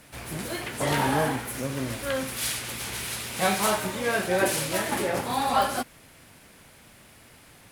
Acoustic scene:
crowded indoor